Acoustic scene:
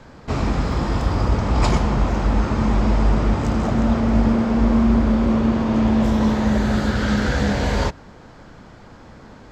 residential area